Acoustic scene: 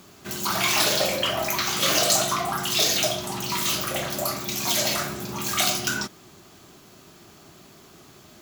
restroom